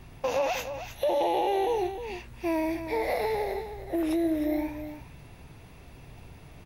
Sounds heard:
speech, human voice